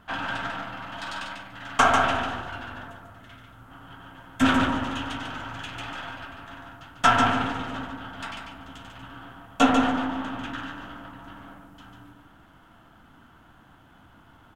carousel playground piezo
a spinning metal carousel at the playground.
2x piezo-> piezo preamp-> PCM M10.
carousel, merry-go-round, piezo, platform, playground, recording, rotating, stereo